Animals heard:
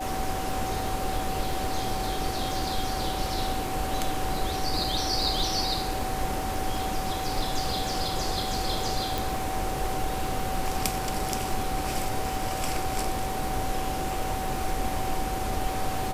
Common Yellowthroat, Ovenbird